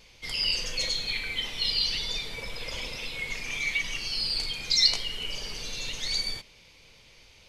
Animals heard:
Apapane, Hawaii Creeper, Iiwi, Warbling White-eye